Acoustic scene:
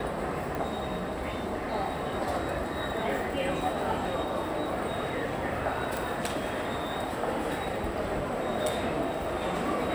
subway station